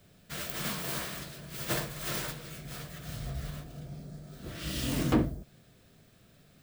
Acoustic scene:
elevator